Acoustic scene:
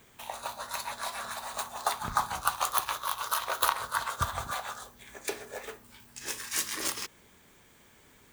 restroom